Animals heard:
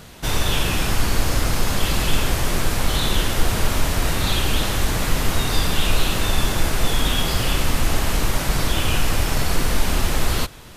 Blue Jay, Red-eyed Vireo